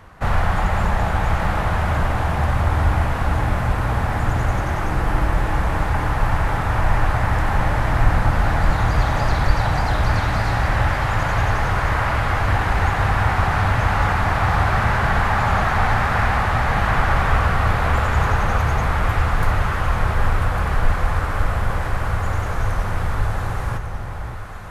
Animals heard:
Ovenbird